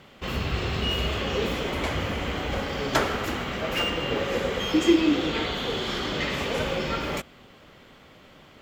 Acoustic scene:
subway station